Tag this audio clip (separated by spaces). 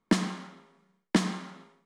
compression eq-ing restoration Snare